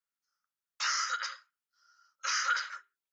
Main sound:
cough